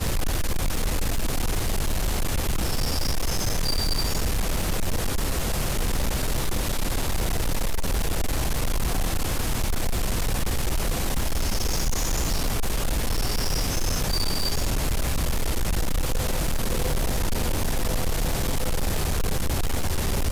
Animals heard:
Black-throated Green Warbler, Northern Parula